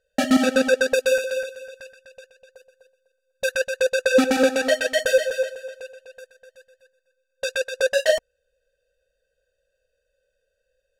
A sequence of beeps from VST instrument P8 at 120 BPM with some effects applied. Created for the continuum 4 project which can be found here:
blip, 120-bpm, pulse, dance, sequence, house, deep, continuum4, bars, sub, bpm, blips, hop, club, break, bass, breatbeak, 120, continuum-4, trance, beeps, tones, sine, 4, beep, 120bpm, hip